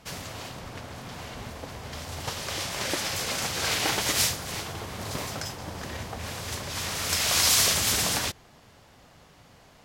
plastic car shetler flap4wide
plastic car tent shelter flap wide int, with car inside